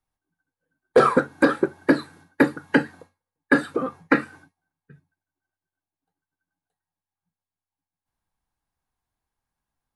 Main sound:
cough